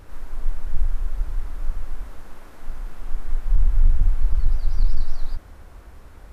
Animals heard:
Yellow-rumped Warbler